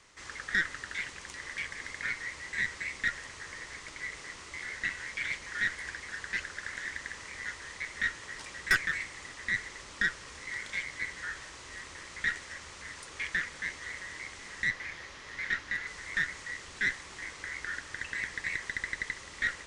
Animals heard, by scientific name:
Boana bischoffi